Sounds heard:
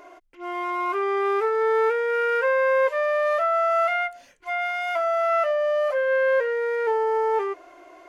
wind instrument and woodwind instrument, musical instrument, music